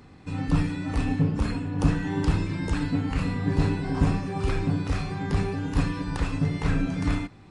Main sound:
violin